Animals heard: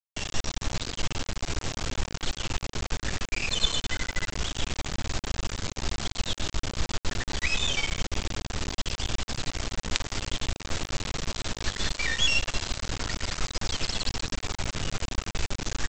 American Robin, Black-and-white Warbler, Chestnut-sided Warbler, Ovenbird, Red-eyed Vireo, Wood Thrush